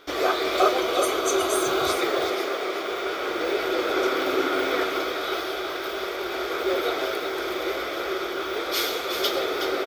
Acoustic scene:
bus